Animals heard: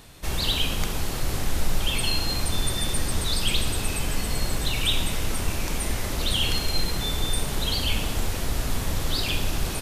Black-capped Chickadee, Eastern Chipmunk, Hermit Thrush, Red-eyed Vireo